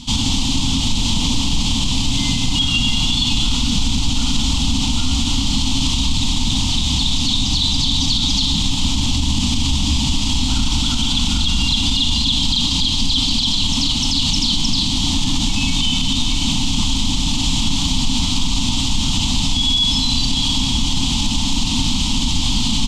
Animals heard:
American Crow, Hermit Thrush, Ovenbird